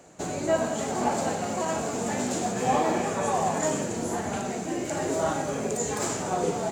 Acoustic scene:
cafe